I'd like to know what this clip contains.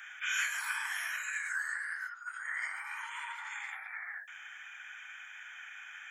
Zombie Growl (Short)
This is a copy of my first uploaded sound, "Zombie Growl" except this version gets rid of the gasp or moan or whatever you wanna call it from the beginning of the track.
beast, creature, creepy, dead, evil, gasp, gasping, ghoul, groan, growl, growling, horror, moan, monster, roar, scary, snarl, snarling, undead, voice, zombie